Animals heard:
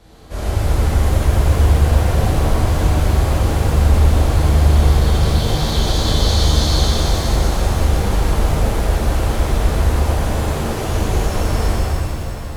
Brown Creeper, Ovenbird